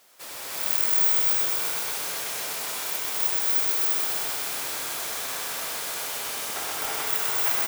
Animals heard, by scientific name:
Modestana ebneri